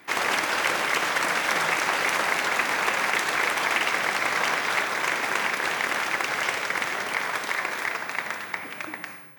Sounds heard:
applause, human group actions